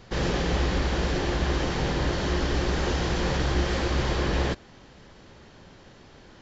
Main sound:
fan